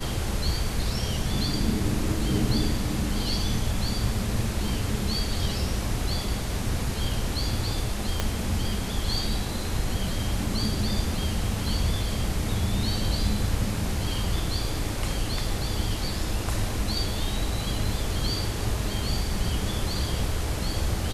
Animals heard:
American Goldfinch, Eastern Wood-Pewee